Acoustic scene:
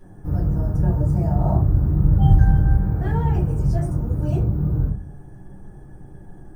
car